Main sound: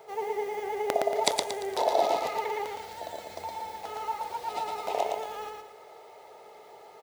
mosquito